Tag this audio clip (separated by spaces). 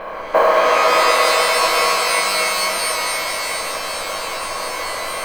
Pop recording Elementary sampling